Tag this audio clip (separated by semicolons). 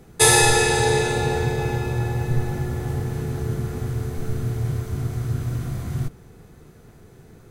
cymbal; drum; kit